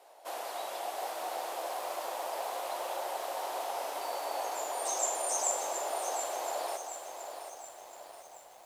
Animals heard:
Black-throated Green Warbler, Blackburnian Warbler, Ovenbird, Red-eyed Vireo